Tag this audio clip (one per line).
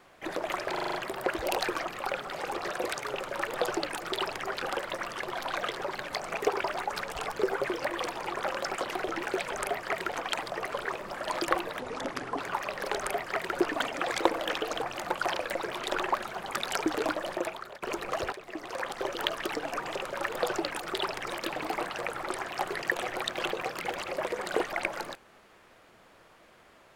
river
water
stream
flow
relaxation
loop
trickle
ambient
noise
dribble
field-recording
relaxing